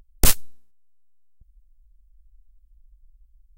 Distorted hi-hat
An analogue synthesized high-hat being run through and distorted by a modified "My First Pianola" children's toy
analogue, bitcrushed, circuitbending, distorted, glitch, hi-hat, percussion, pianola, toy